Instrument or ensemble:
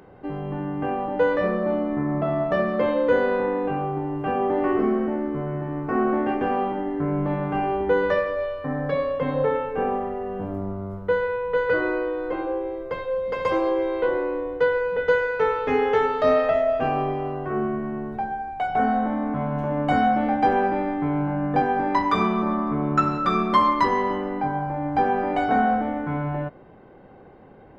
solo piano